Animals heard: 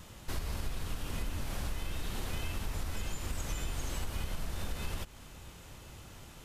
Blackburnian Warbler, Red-breasted Nuthatch, Red-eyed Vireo